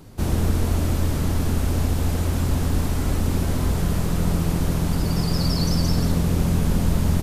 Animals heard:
Yellow-rumped Warbler